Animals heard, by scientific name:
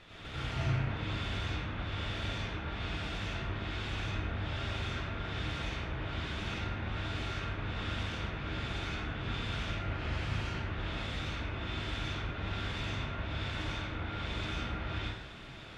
Platycleis albopunctata